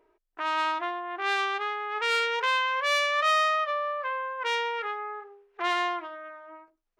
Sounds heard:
trumpet, brass instrument, musical instrument, music